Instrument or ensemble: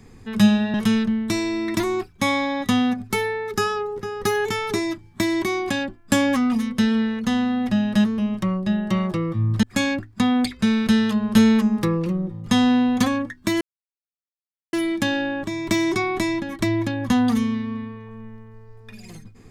acoustic guitar